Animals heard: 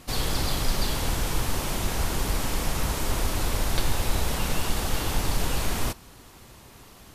Ovenbird, Scarlet Tanager